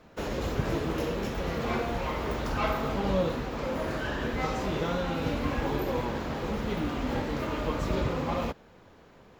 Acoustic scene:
subway station